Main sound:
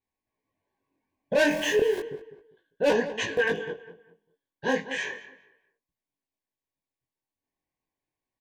sneeze